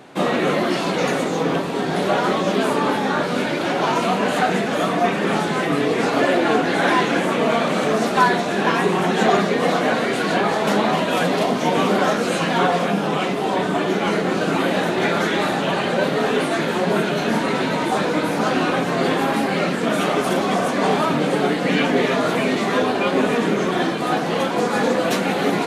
recorded in a bistro